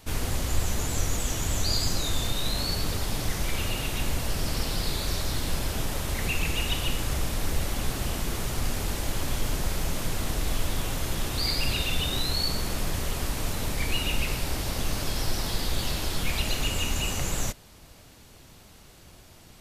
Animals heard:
American Robin, Black-and-white Warbler, Chestnut-sided Warbler, Eastern Wood pewee, Yellow-rumped Warbler